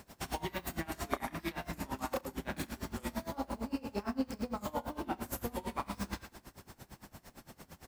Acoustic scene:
restaurant